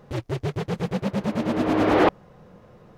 Laser Charge
Sound effect made using Ableton's Operator and Analog synths. Can be sped up or slowed down for variation.
beam, charge, charging, energy, laser, powerup, sci-fi, space, spaceship, weapon